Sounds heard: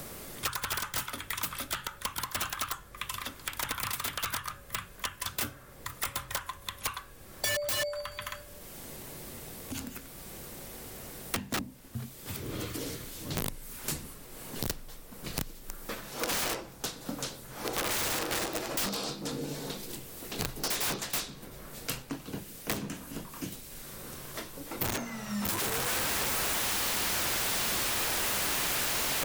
footsteps, keyboard typing, phone ringing, vacuum cleaner